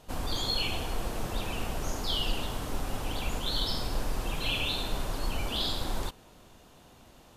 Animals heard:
Black-capped Chickadee, Red-eyed Vireo